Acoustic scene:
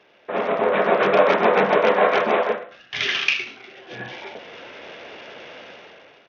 restroom